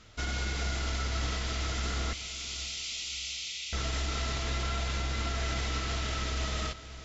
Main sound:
fan